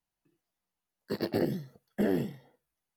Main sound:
throat clearing